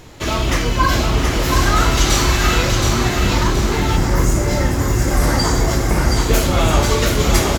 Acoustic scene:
restaurant